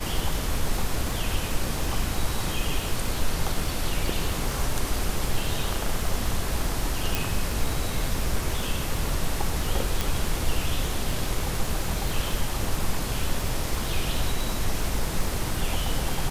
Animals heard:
Black-throated Green Warbler, Red-eyed Vireo